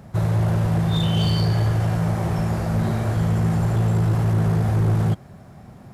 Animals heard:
Wood Thrush